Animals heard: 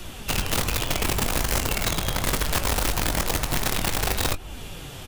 Red-eyed Vireo, Scarlet Tanager, Wood Thrush